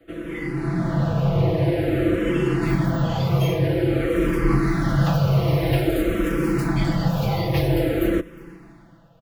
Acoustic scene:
elevator